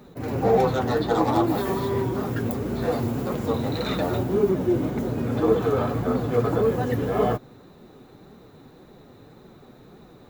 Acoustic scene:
subway